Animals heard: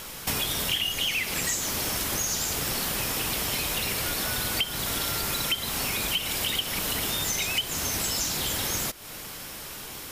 Common Bulbul